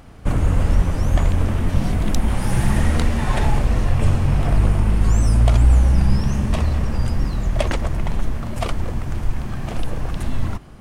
Walking on street - Traffic + Random Birds (Sao Paulo)
Traffic noises walking on street with some random birds chipping. Recorded with Tascam DR-03
soundscape, field-recording, ambience, traffic, street, birds, city